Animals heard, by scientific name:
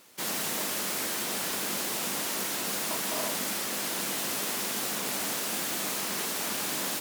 Chorthippus mollis